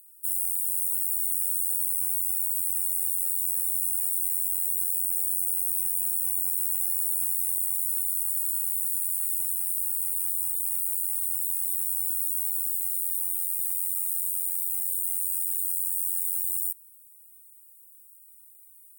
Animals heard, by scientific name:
Ruspolia nitidula